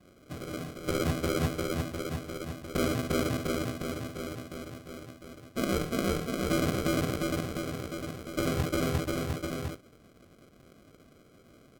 Jazzy chords that could be used in house, techno, etc.